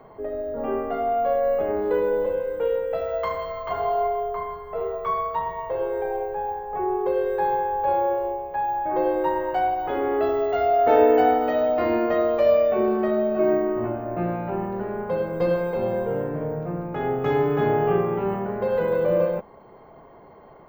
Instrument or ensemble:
solo piano